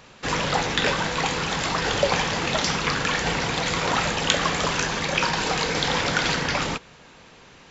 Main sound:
pump